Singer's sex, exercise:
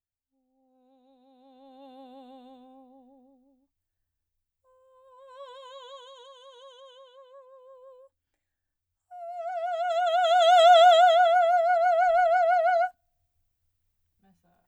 female, long tones